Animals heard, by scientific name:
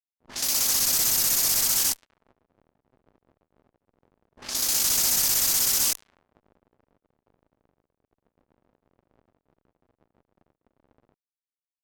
Chorthippus biguttulus